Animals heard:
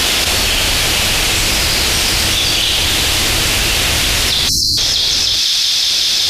Ovenbird, Red-eyed Vireo